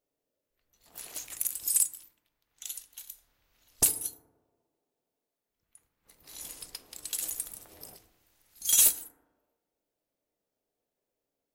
Punched Glass
A bag of broken glass punched with a bamboo stick. Recorded with a Roland R-05, processed with Logic X (saturated, eq'd).